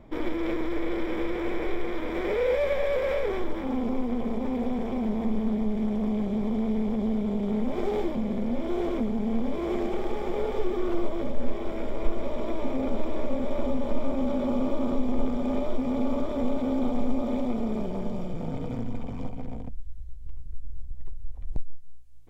Metal container of milk injected with steam recorded with a contact mic into a Zoom H4N.